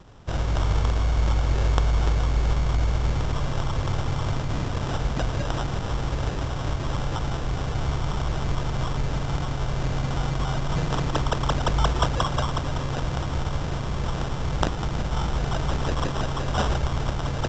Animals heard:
Erckel's Francolin, Eurasian Skylark, Hawaii Amakihi